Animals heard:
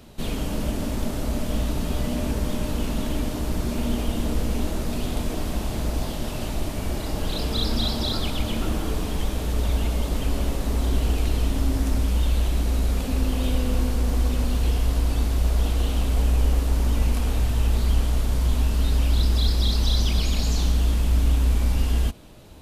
Chestnut-sided Warbler, Mourning Warbler, Red-eyed Vireo